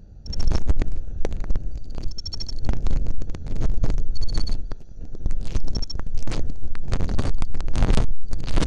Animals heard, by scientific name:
Boana albomarginata